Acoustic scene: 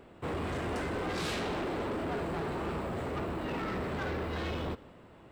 residential area